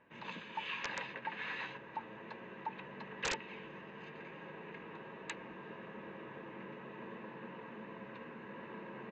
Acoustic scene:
car